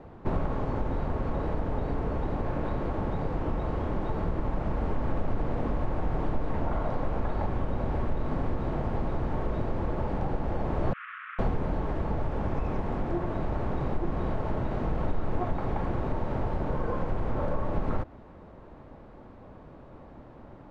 Forest outside the village XY
Ambience of the forest outside the village with woodpecker.
Roland R-26 internal XY microphones.
roland-R-26, dog, R26, field-recording, ambience, woodpecker, forest